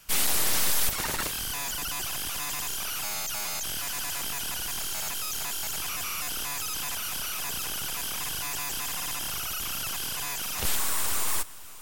Raw import of a non-audio binary file made with Audacity in Ubuntu Studio
raw, noise, digital, distortion, glitches, computer, random, data, electronic, harsh